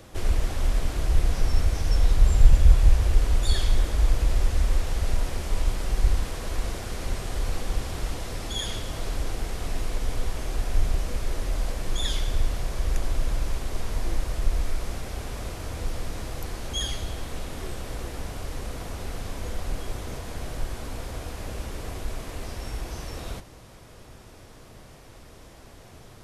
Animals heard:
Northern Flicker, Song Sparrow